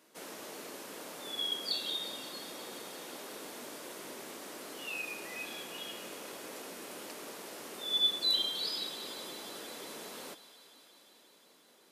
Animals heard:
Hermit Thrush